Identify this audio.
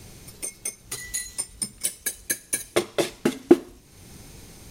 Hitting glass objects